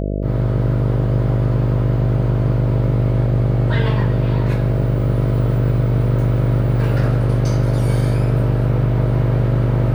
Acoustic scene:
elevator